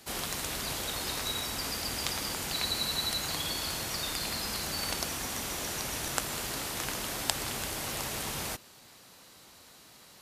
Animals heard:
Winter Wren